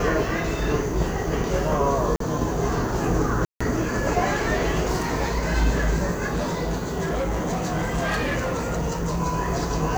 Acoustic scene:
residential area